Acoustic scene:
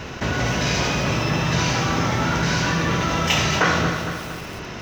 crowded indoor